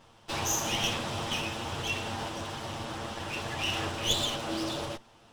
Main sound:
bird chirp